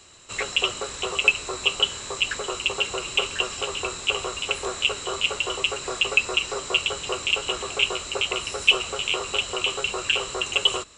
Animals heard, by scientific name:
Boana bischoffi, Boana faber, Sphaenorhynchus surdus